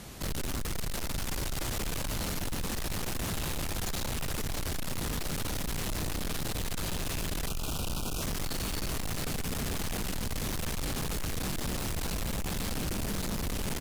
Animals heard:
Black-throated Green Warbler